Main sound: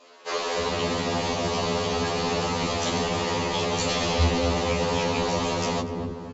pump